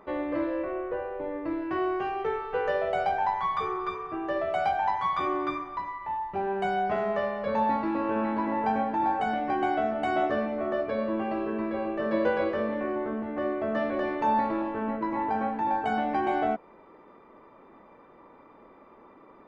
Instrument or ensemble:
solo piano